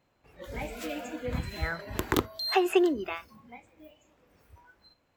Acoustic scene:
subway station